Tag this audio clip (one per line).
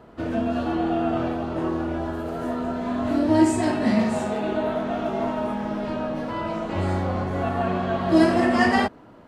Baptist
catholic
Celebes
Christian
church
congregation
field-recording
holy
Minahasan
Minister
prayer
priest
raspy
religion
religious
singing
Sulawesi
voice
worship